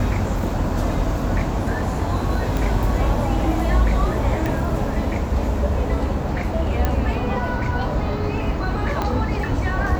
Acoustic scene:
street